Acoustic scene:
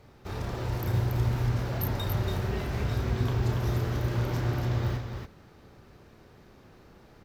residential area